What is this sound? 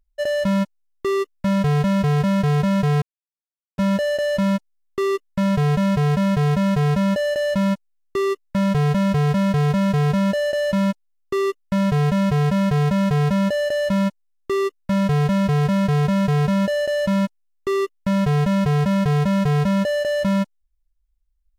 Pixel Song #2
happy, Pixel, loop, music, basic